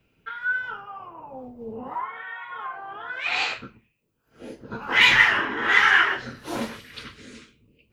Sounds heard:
hiss, cat, domestic animals and pets, animal